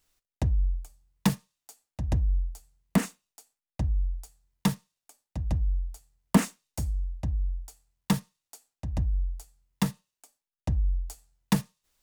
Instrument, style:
drum kit, hiphop